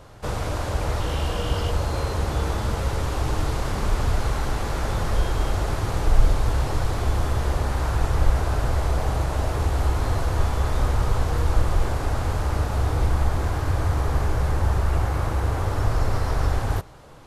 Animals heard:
Black-capped Chickadee, Red-winged Blackbird